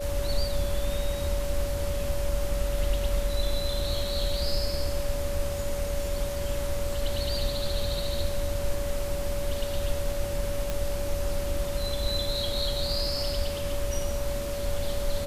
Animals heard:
Black-throated Blue Warbler, Blackburnian Warbler, Eastern Wood pewee, Ovenbird, Pine Warbler, Red-eyed Vireo